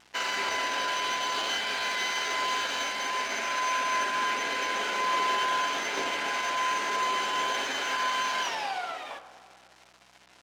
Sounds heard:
vacuum cleaner